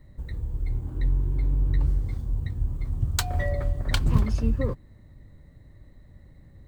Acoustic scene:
car